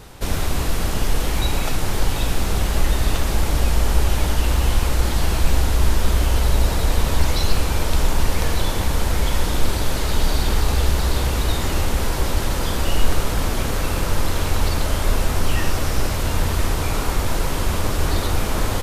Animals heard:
Ovenbird, Red-eyed Vireo, Winter Wren